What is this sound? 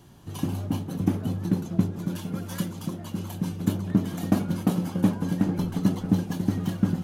Marrakesh Ambient loop
African Music Recorded in Marrakesh. Loopable.
Recorded with a Sony PCM D50
african, arabic, loopable, marrakesh